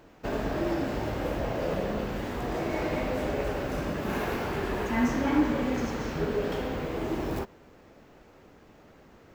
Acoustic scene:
subway station